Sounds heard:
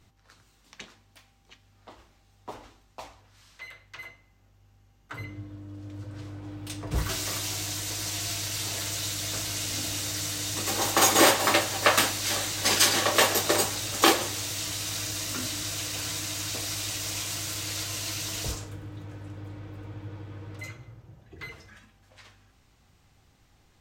cutlery dishes, footsteps, microwave, running water